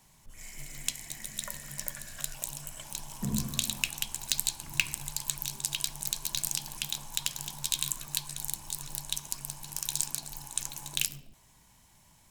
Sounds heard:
sink (filling or washing), domestic sounds and home sounds